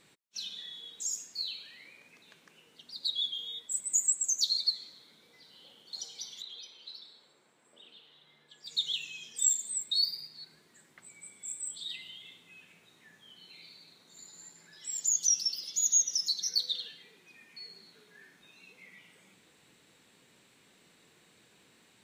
birdsong, spring,English countryside
Spring birdsong, nature reserve, Hampton Lode Worcestershire UK.